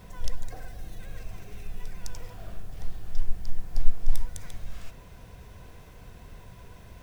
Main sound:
mosquito